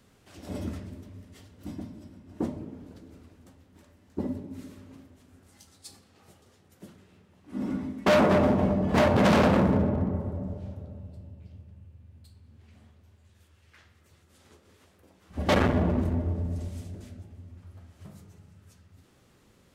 Tampon-Fermeture
Closing the door to the unofficial catacombs of Paris from downstair recorded on DAT (Tascam DAP-1) with a Sennheiser ME66 by G de Courtivron.
door, catacombs, career, paris, underground, closing